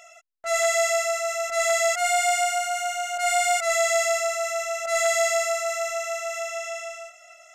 Italian Accordeon
made with an accordeon sample and edited in FL studio
accordeon, italia, italian, italy, napoli